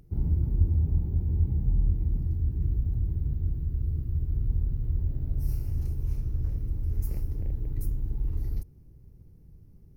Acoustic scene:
car